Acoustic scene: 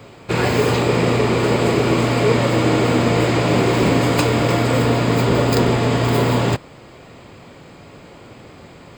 subway